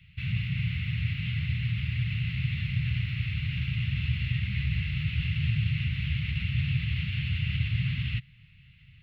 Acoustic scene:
subway